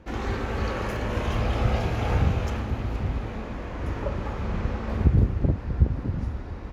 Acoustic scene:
street